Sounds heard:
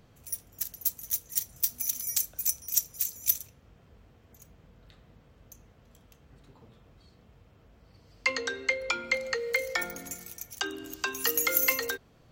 keychain, phone ringing